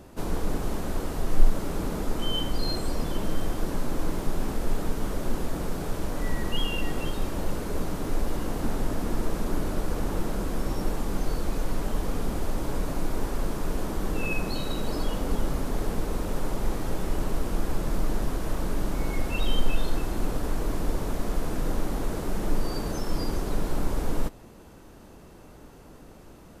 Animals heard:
Hermit Thrush